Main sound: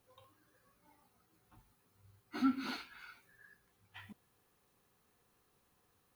sigh